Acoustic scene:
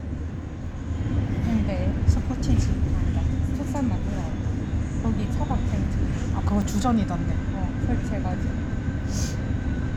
bus